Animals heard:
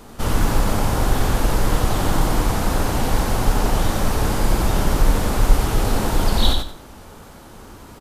Ovenbird, Red-eyed Vireo